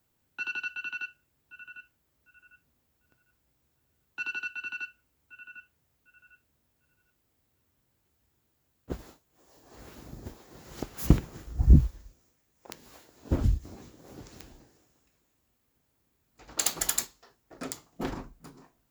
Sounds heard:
phone ringing, window open close